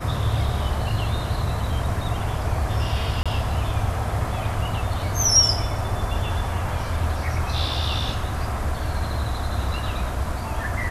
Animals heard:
Baltimore Oriole, Red-winged Blackbird